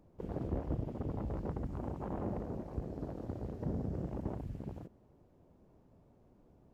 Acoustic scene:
park